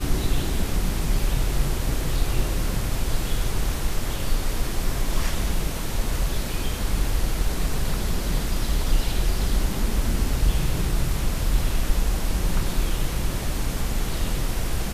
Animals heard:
Ovenbird, Red-eyed Vireo